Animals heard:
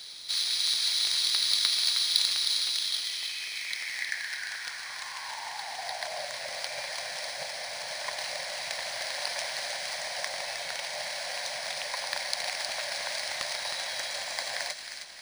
Wood Thrush